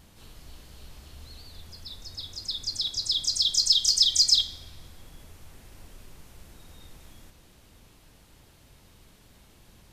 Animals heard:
Black-capped Chickadee, Ovenbird, Wood Thrush